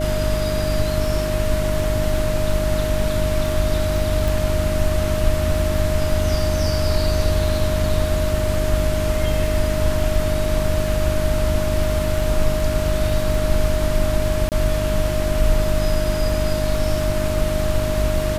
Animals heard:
Black-throated Green Warbler, Hermit Thrush, Louisiana Waterthrush, Ovenbird, Wood Thrush